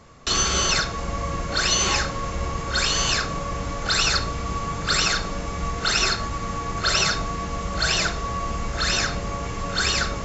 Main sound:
slide rail